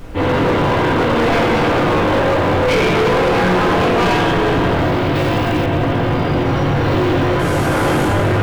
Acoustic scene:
subway